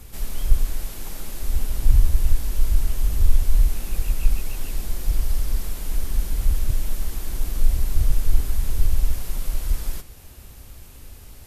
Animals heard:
Rock Wren